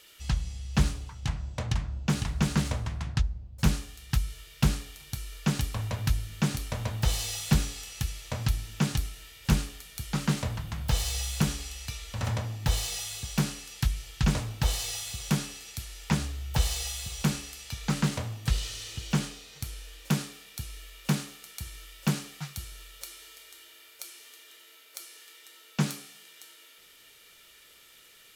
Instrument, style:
drum kit, jazz